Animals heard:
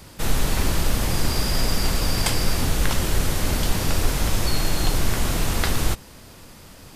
Black-throated Green Warbler, Dark-eyed Junco